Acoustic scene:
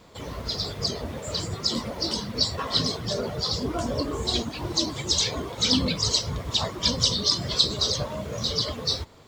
park